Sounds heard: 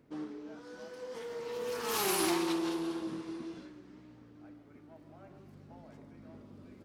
motorcycle, motor vehicle (road), vehicle